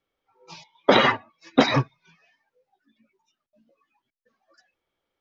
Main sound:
cough